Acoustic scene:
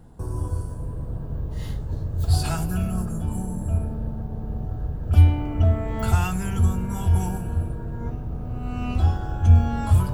car